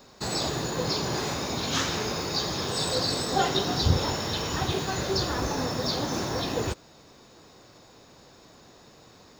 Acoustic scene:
residential area